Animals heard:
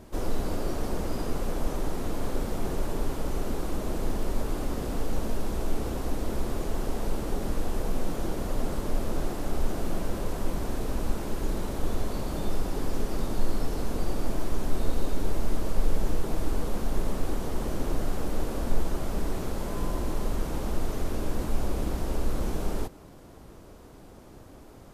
Winter Wren